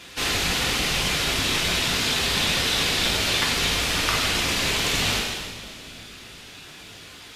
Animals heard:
Ovenbird